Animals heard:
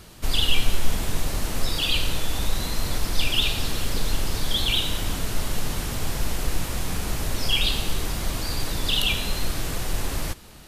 Eastern Wood pewee, Ovenbird, Red-eyed Vireo